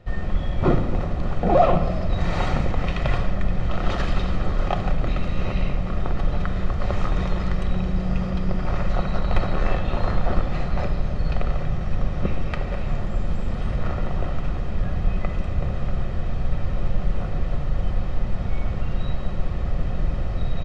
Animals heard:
Black-throated Green Warbler, Blackburnian Warbler, Hermit Thrush, Winter Wren